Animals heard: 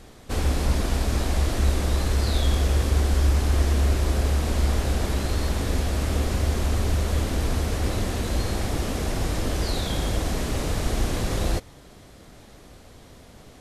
Eastern Wood-Pewee, Red-winged Blackbird